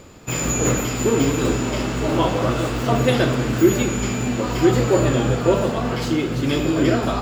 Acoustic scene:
cafe